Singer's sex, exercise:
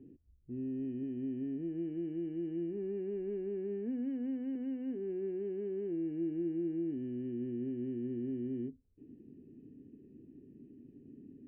male, arpeggios